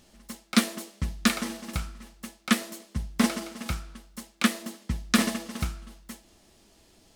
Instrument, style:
drum kit, neworleans